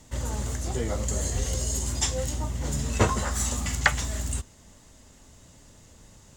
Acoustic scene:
restaurant